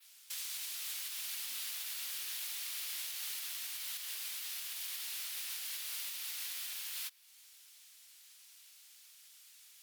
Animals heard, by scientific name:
Arcyptera fusca